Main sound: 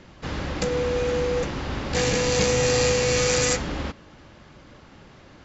slide rail